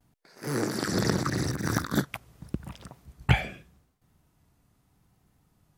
Drinking a glass of water. Cleaned with floorfish.